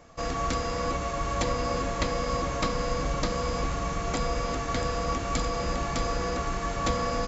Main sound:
slide rail